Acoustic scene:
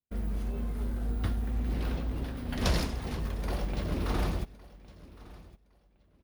bus